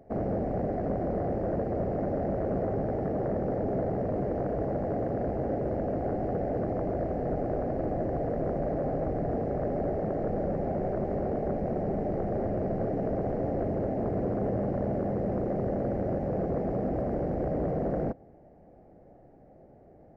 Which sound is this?
A drone or a droning sound made with a short sine wave.
Use of the multi-band equalizer and a combination of
wet/dry mix and feedback(up) with Auto Phaser.